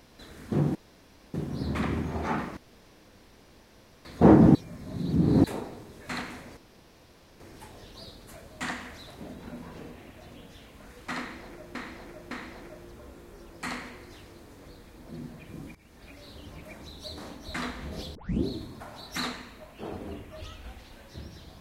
early morning passerby medina marrakesh
This recording was made in Medina, Marrakesh in February 2014.
Binaural Microphone recording.
Early, Marrakesh, Medina, morning, passerby